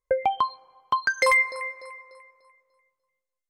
131659 bertrof game-sound-intro-to-game & 80921 justinbw buttonchime02up 12
attention, chime, sound